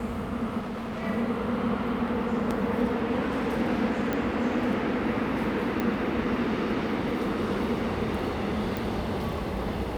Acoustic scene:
subway station